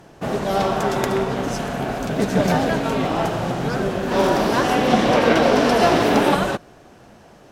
Thailand Bangkok, Grand Palace, Temple of Green Buddha crowd int large room echo temple or museum close and distant voices
Bangkok, Buddha, crowd, field-recording, Grand, Green, int, museum, Palace, temple, Thailand